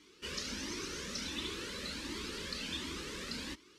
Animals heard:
Black-throated Blue Warbler, Red-eyed Vireo